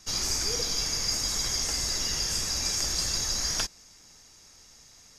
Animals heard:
Amazonian Motmot, Hauxwell's Thrush